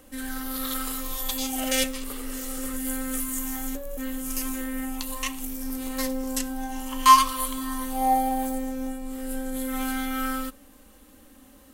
brushing my teeth with a sonicare electric toothbrush, then rinsing and spitting.